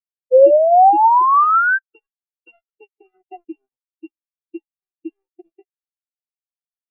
toy guitar playing
A pack of some funny sounds I got with an old toy guitar that I found in the office :) Hope this is useful for someone.
Gear: toy guitar, Behringer B1, cheap stand, Presonus TubePRE, M-Audio Audiophile delta 2496.
cartoon, guitar, string, toy, toy-guitar